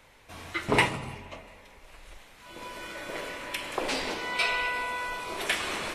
03.05.2010: about 21.00. The lift sound in the student hostel on Nieszawska street in the city of Poznan (Poland).
elevator, student-hostel, poznan, lift, nieszawska, field-recording, poland